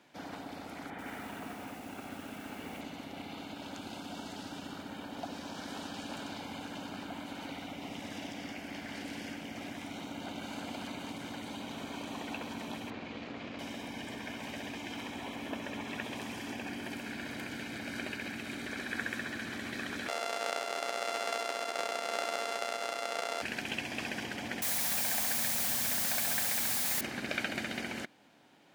Kalastusvene, ohi / Fishing boat passing, wooden, 1-cylinder Yanmar diesel marine engine, water sounds
Puinen vene lähestyy, ohiajo läheltä, etääntyy, putputus. Vesiääniä. (Meridiesel Yanmar, 1-sylinterinen, 14 hv).
Paikka/Place: Suomi / Finland / Kirkkonummi, Upinniemi
Aika/Date: 19.08.1997
Finnish-Broadcasting-Company, Kalastus, Vesiliikenne, Vene, Veneily, Boat, Field-Recording, Tehosteet, Yleisradio, Fishing, Boating, Finland, Suomi, Yle, Soundfx